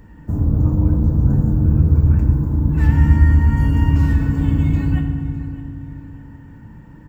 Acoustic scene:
car